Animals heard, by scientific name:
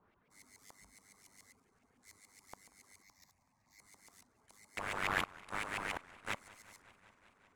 Roeseliana roeselii